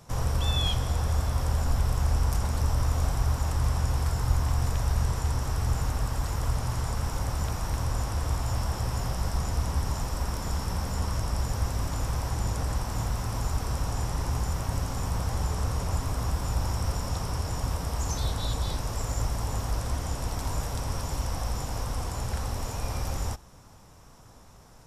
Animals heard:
Black-capped Chickadee, Blue Jay